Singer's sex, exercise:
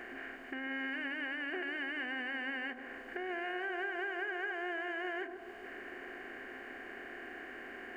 male, long tones